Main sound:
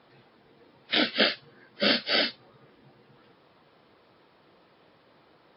sniff